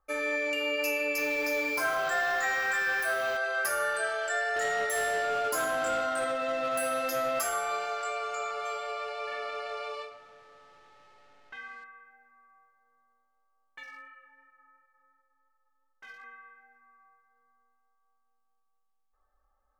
Mysterious World - Glittering Crystals
The ever colder days have inspired me to create this musical mood. You can also imagine the snowy landscape glistening in the moonlight. I composed it in MuseScore.